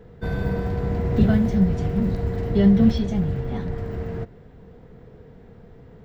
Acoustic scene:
bus